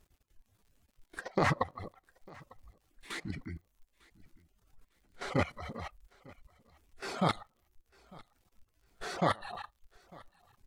Voice Request #2b - Laughing (Low)
laughing, low, male, request